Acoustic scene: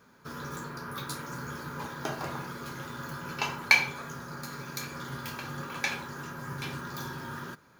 restroom